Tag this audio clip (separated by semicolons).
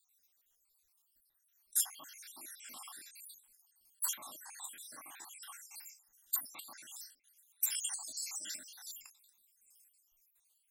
cleaning; house; housework